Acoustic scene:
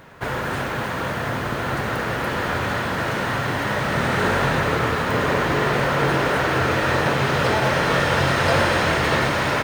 residential area